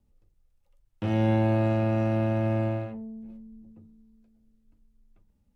Part of the Good-sounds dataset of monophonic instrumental sounds.
instrument::cello
note::A
octave::2
midi note::33
good-sounds-id::4274
cello, single-note, neumann-U87, A2, good-sounds